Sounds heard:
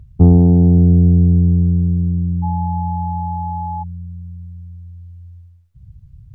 bowed string instrument, musical instrument, music